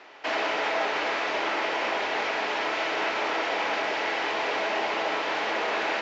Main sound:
fan